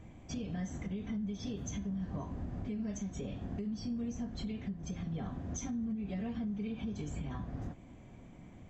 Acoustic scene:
bus